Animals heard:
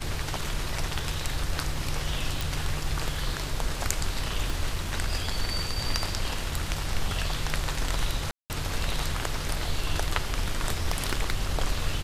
Broad-winged Hawk, Red-eyed Vireo